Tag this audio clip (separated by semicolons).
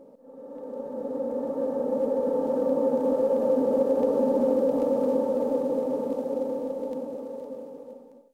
wind; granular; drone